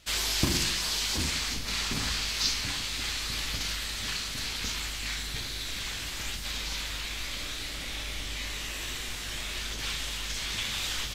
Balloon Flying Away
A balloon full of air takes a leave.
empty, air, flying-away, away, blow